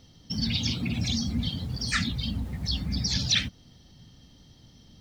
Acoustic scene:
park